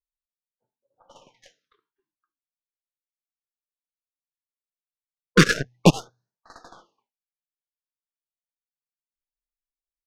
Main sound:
cough